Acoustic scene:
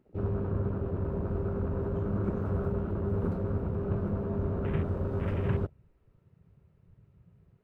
bus